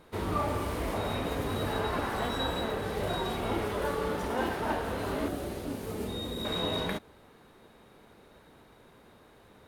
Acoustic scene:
subway station